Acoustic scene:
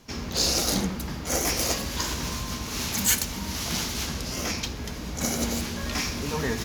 restaurant